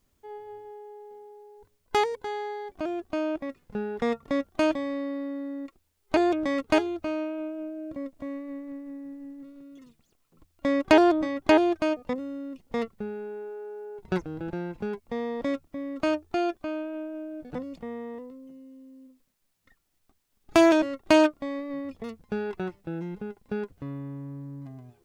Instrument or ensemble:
acoustic guitar